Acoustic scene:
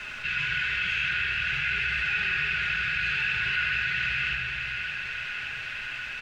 subway station